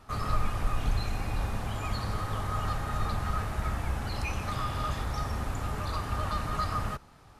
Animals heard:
Canada Goose, Red-winged Blackbird